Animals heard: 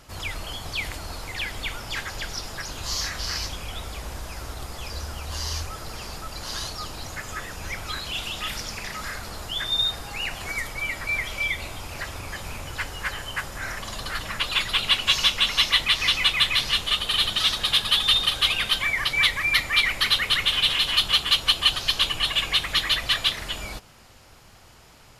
Black-backed Puffback, Northern Brownbul